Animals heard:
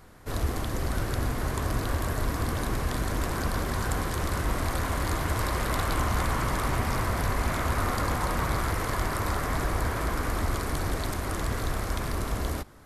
Canada Goose